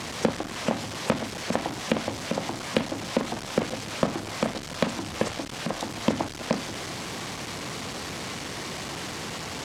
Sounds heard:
run